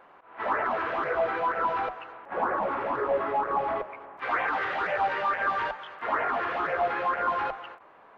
Dãy Nốt
Create from buffalodread's "brighthrsk-music-chunk". 2020.06.06 12.35
Audacity:
Effect→Change Pitch...
- 1. Semitones (half-steps): 0.0
- 2. Semitones (half-steps): -3.0
- 3. Semitones (half-steps): 3.0
- 4. Semitones (half-steps): 1.0
Effect→Amplify...
- New Peak Amplitude (dB): 0.0
Use short Effect→Fade In for begin and Effect→Fade Out for end.